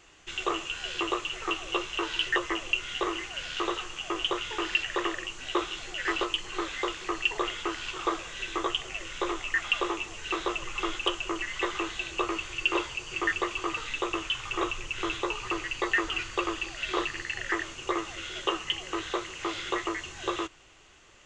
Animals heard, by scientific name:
Boana bischoffi, Boana faber, Boana prasina, Physalaemus cuvieri, Sphaenorhynchus surdus